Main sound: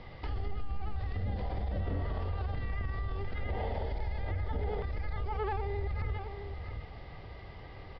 mosquito